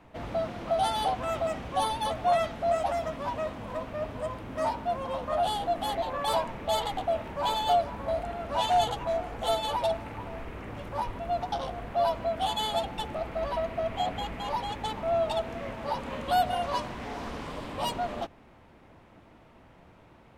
Pond full of swans
Recorded in a pond in Iceland
ducks, iceland, lake, nature, pond, swans, water